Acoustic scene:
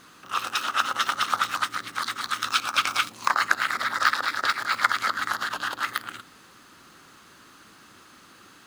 restroom